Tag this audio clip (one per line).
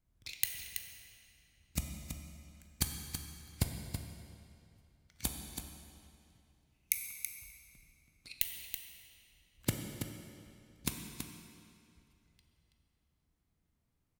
close-up
lighter
mechero
zippo